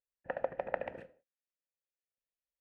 004 - Dog Shaking
Shake, Shaking, Field-Recording, Foley, Dog